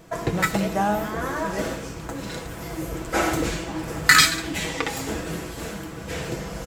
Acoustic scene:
restaurant